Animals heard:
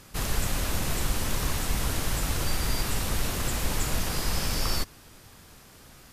Black-throated Green Warbler